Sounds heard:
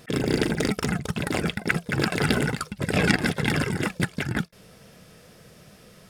gurgling, water